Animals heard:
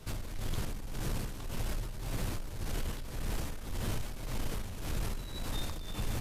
Black-capped Chickadee